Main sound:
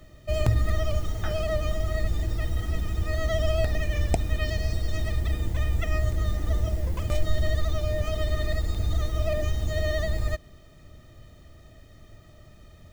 mosquito